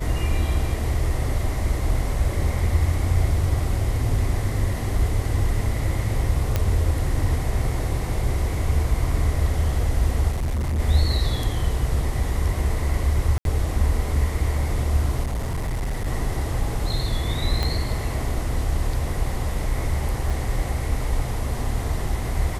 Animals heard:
Eastern Wood-Pewee, Wood Thrush